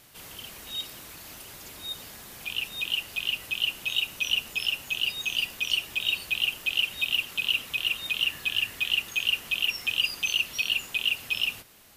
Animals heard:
Pygmy Batis, Rufous Chatterer, Yellow-breasted Apalis